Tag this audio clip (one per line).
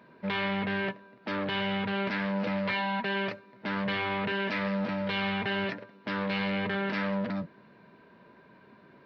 loop
blues
LesPaul
sample